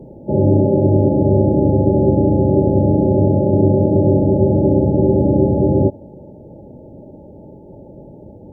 BeeOne Loop 20130528-143602
Mad Loop made with our BeeOne software.
For Attributon use: "made with HSE BeeOne"
Request more specific loops (PM or e-mail)
background, ambient, experimental, loop, electronic